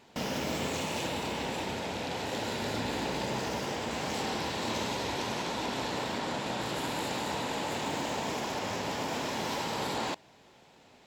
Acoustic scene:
street